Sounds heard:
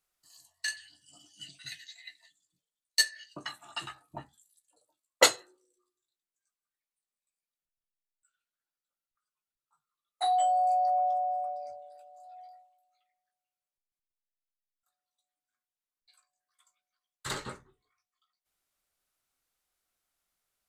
bell ringing, cutlery dishes, door open close, running water